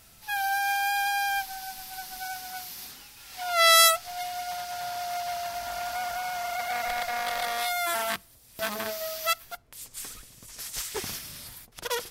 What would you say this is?
Weird Balloon Sounds
Letting out air out of a balloon. It screams and whines but that's how things are going to be.
vibration, blow, rubber, fly, air, away, balloon-flying, air-flow, balloon, fart, empty, flying-away, blowing, flying, zoom-h2